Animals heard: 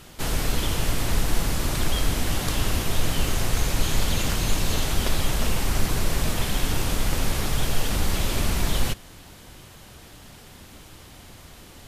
Black-and-white Warbler, Ovenbird, Red-eyed Vireo